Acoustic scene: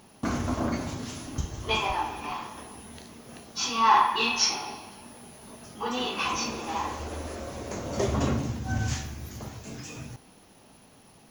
elevator